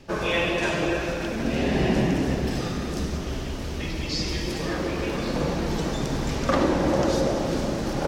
Israel basilica agoniae domini
Worship in the Church of All Nations, next to the garden of Gethsemane. Catholic, in English.
Recorded: 17-06-2013.
Format: Mono.
Device: Galaxy Nexus
Posted with permission